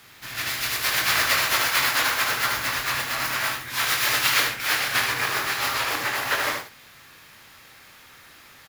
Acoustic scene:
restroom